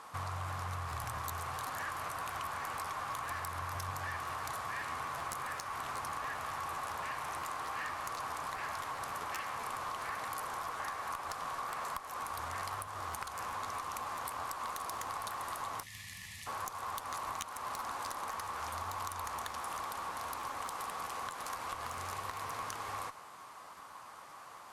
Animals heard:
Mallard